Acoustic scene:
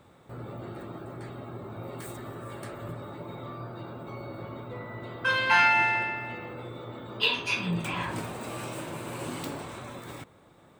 elevator